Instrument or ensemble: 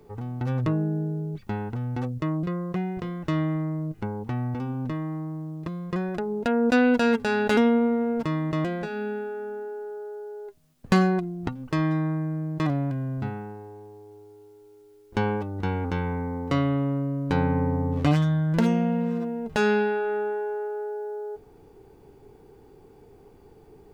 acoustic guitar